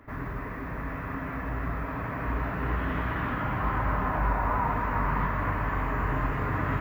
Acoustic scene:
street